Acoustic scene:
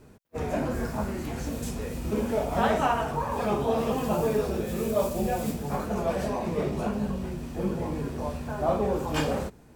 crowded indoor